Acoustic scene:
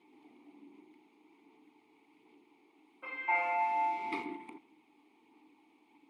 elevator